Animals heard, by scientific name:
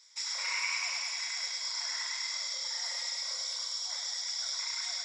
Boana albopunctata, Boana lundii, Dendropsophus cruzi, Physalaemus cuvieri